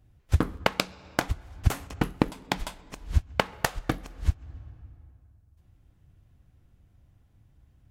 Fight Sequences 1
fx, punch, box, beat, hard